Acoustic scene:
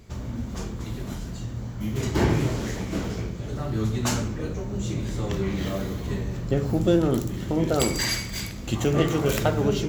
restaurant